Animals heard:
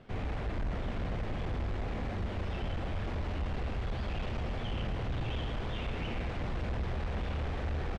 Red-eyed Vireo, Scarlet Tanager